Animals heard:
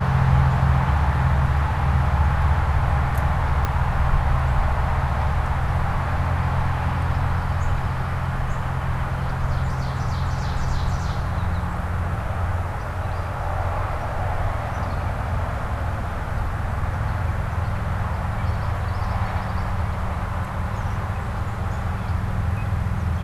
Common Yellowthroat, Gray Catbird, Ovenbird, unidentified bird